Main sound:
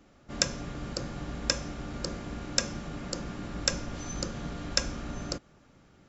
valve